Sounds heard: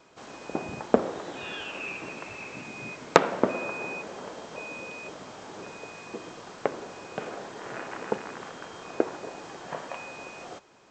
fireworks, explosion